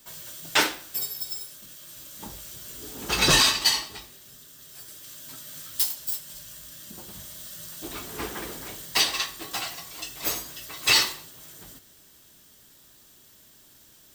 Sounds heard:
cutlery dishes, running water